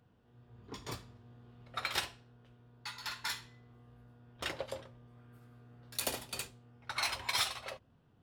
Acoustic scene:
kitchen